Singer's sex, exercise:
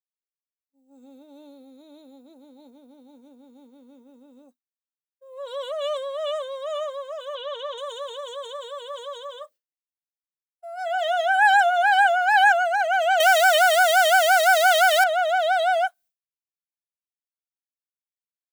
female, long tones